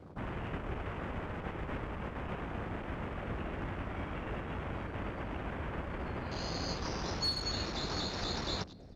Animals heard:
Black-throated Green Warbler, Hermit Thrush, Ovenbird, Red-eyed Vireo, Yellow-rumped Warbler